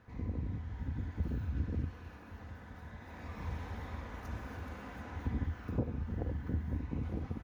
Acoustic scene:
street